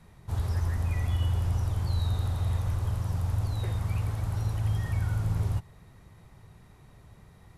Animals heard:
Red-winged Blackbird, Wood Thrush